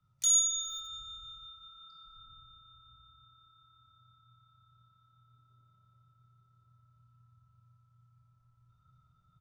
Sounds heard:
bell